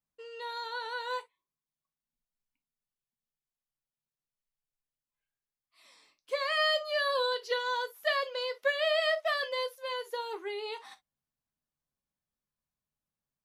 Are You Happy Original Song
Singer, Girl, You, Sing, actress, Original, Female, Voice, Song, Human, Woman, Are, actor, Happy